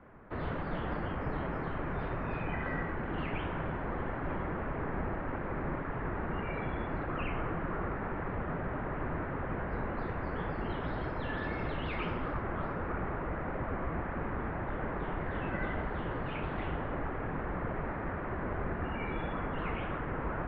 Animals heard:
Common Yellowthroat, Indigo Bunting, Ovenbird, Red-eyed Vireo, Wood Thrush